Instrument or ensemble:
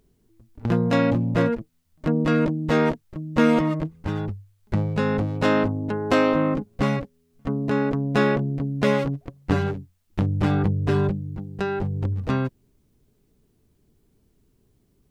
acoustic guitar